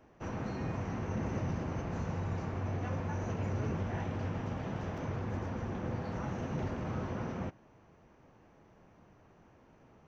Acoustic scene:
bus